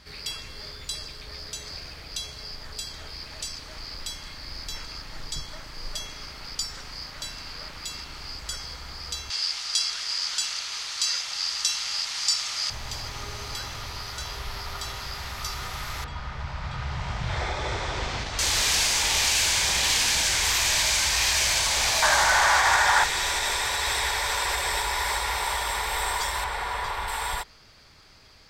Nighttime Activities - (Pentalofos-Salonika) 21:44 30.04.12
Nighttime activities from crickets, frogs, barking dogs, birds, vehicles, trafic noise, passing trains all in one!
I made this recording with Zoom Handy Recorder at Galikos river near the old road to Kilkis in Pentalofos, Salonika. I used Adobe Audition CS5.5 for sound data enhance.
Barking-Dogs, Crickets, Dogs, Environment, Frogs, Greece, Passing-Trains, Trains, Vehicles